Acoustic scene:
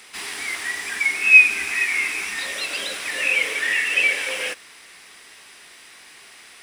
park